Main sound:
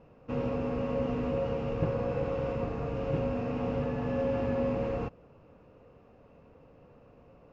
slide rail